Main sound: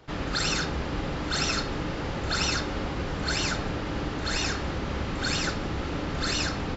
slide rail